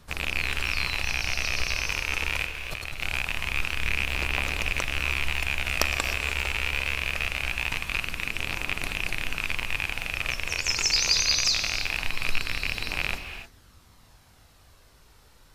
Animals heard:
Black-throated Blue Warbler, Blackburnian Warbler, Chestnut-sided Warbler, Eastern Wood pewee, Pine Warbler